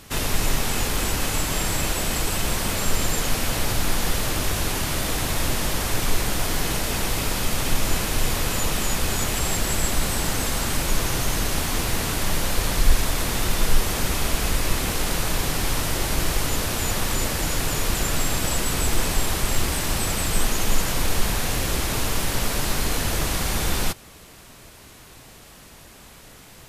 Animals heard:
Golden-crowned Kinglet, Mountain Chickadee, Red-breasted Nuthatch